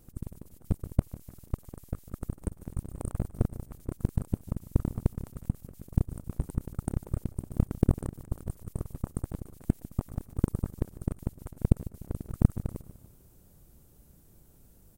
More low clicks and crackling sounds... All sounds were synthesized from scratch.
atmosphere, dry, fx, hollow, insects, minimal, minimalistic, noise, raw, sfx, silence